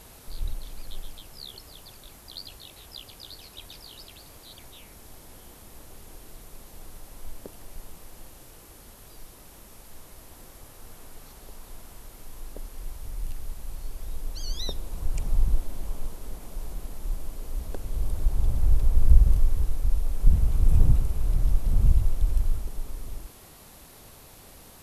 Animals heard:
Eurasian Skylark, Hawaii Amakihi